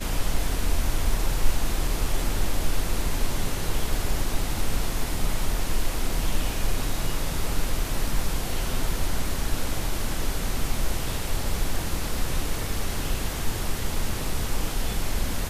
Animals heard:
Red-eyed Vireo